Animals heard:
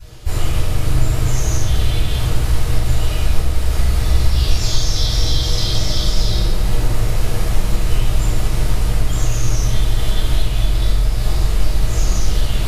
Black-capped Chickadee, Ovenbird, Red-eyed Vireo